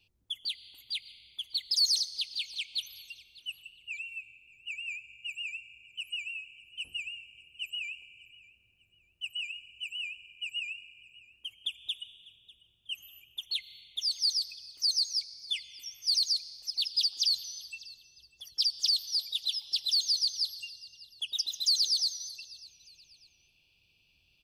Bird Whistle
One of those whistles that you add water to and it sounds like a bird. Added reverb for fun.
Bird, effects, Whistle